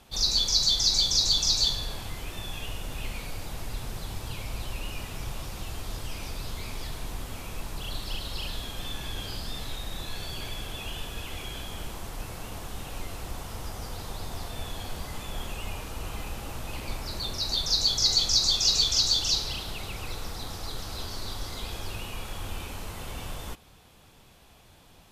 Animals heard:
American Robin, Black-throated Blue Warbler, Blue Jay, Chestnut-sided Warbler, Eastern Wood pewee, Mourning Warbler, Ovenbird